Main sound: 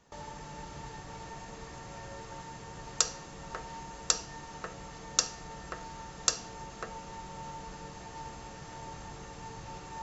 valve